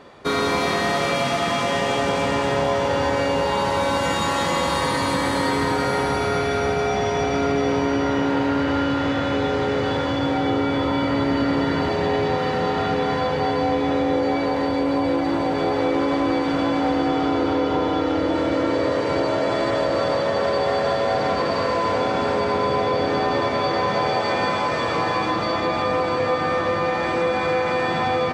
stump pad 2
A very noisy field recording of instruments on a crowded street fed through a granulizer.
sci-fi, atmosphere, horror, breathy, detuned, noise, evil, pad